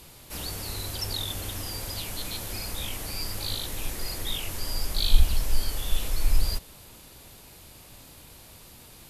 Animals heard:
Eurasian Skylark